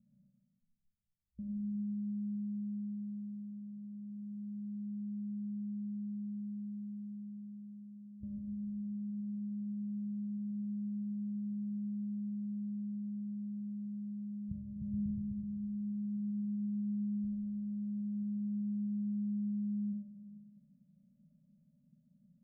Himalayan Singing Bowl #16
Sound sample of antique singing bowl from Nepal in my collection, played and recorded by myself. Processing done in Audacity; mic is Zoom H4N.
bell, bowl, brass, bronze, chime, clang, ding, drone, gong, harmonic, hit, meditation, metal, metallic, percussion, ring, singing-bowl, strike, tibetan, tibetan-bowl, ting